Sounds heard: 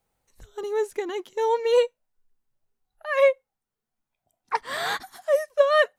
yell, crying and sobbing, human voice, shout